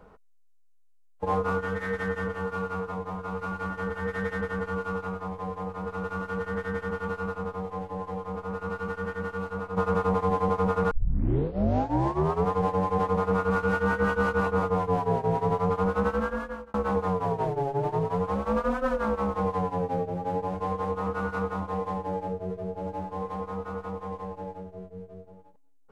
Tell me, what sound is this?
FactoryFusionator 3: Machinery used to mfg transportation pods for the SynGlybits.